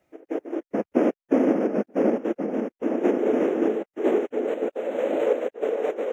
Fragmented Wind Sound
Wind sound mixed with Reaper effects. The effect is that of a fragmented sound.
Wind, Fragmented, Mixing, Noise